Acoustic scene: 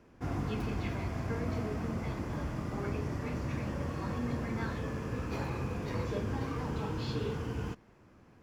subway